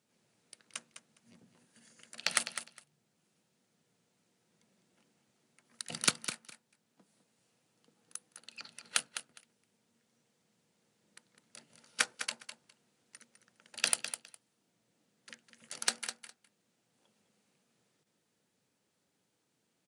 lock unlock door
I locked and unlocked my front door a few times.